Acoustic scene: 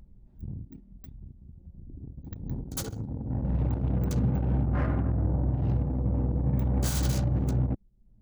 elevator